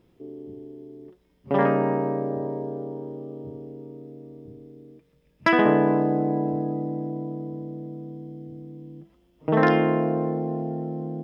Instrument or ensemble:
electric guitar